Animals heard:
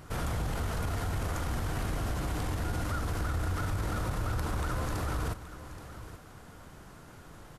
American Crow